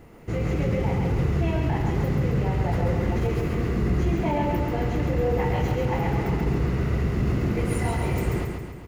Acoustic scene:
subway